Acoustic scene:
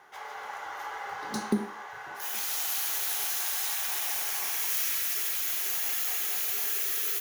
restroom